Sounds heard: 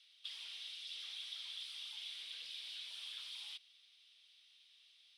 running water